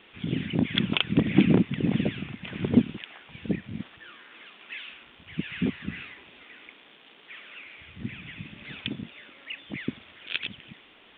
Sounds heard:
bird vocalization and bird call and bird song, bird, wild animals, animal